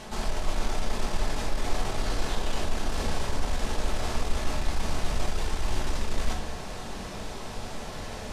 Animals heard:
Blue-headed Vireo